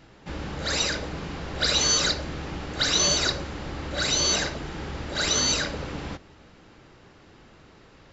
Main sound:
slide rail